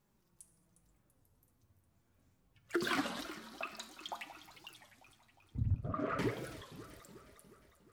Air bubbles underwater, recorded from surface, gurgle, released from a hollow pot
Some small device with hollow space, put underwater and releasing the air. Bubbles recorded from above the water. Close. Gurgle.